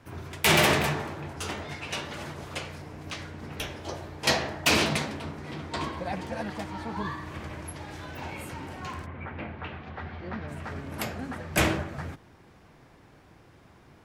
metal sheet cover down rattle lock up outdoor street corner water faucet Palestine Gaza 2016
cover, lock, metal, outdoor, sheet